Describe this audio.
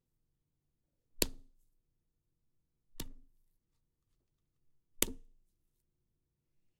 Gore effects session ROUGH pt 1
This is a gore effects session done at the University of Oregon Cinema Studies Program. This is 100% raw with the instructor's voice and bad room tone (note, not recorded in a dead space). We will post edited files of the session soon.